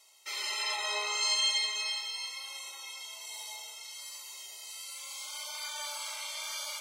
07 chant bunker (06 reverse, harmonic adder, reverb)
strange sound design. Sixth step of processing of the bunker singing sample in Ableton.
abstract, effect, freaky, future, fx, High-pitched, reverb, sci-fi, sfx, sound-design, sounddesign, soundeffect, strange, weird